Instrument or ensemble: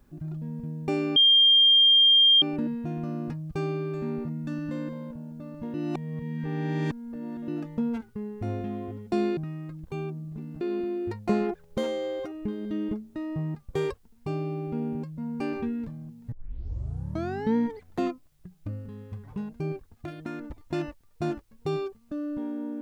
acoustic guitar